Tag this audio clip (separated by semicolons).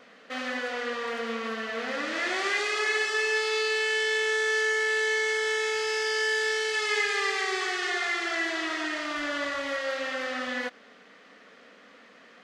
atmophere; recording; window; field; syrens